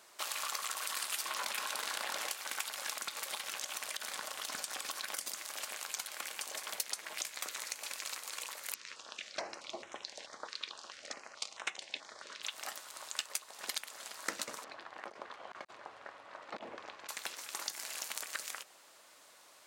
An egg is cracked and put into a pan of burning hot oil.
eggs, cooking